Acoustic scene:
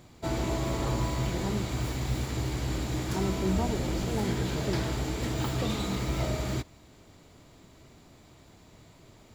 cafe